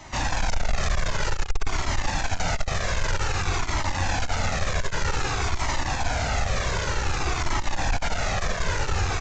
spring-squall
Recorded this brief squall (wind, rain and hail) on my back porch in Salem, Oregon. Recorded with Edirol R-09 HR using it's built-in stereo mic.